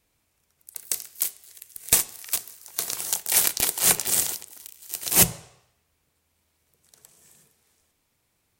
Cellotape Peeling Perc 01
Sound of peeling tape off roll
Cellotape, sticky, tape, adhesive